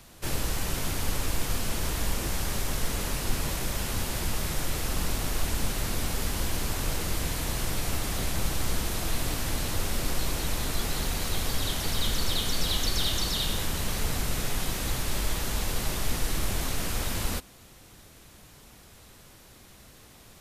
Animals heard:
Ovenbird